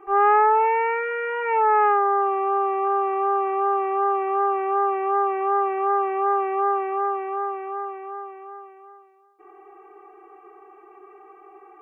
Cry-synth-dry
falling-synth, Synth